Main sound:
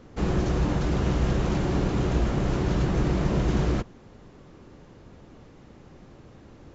valve